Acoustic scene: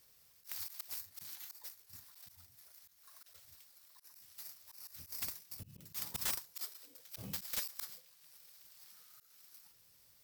kitchen